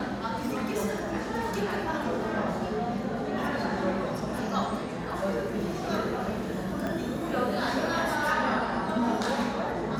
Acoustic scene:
crowded indoor